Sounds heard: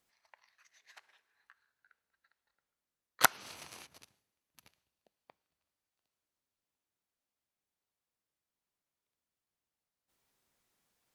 fire